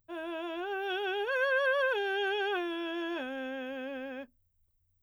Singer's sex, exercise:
female, arpeggios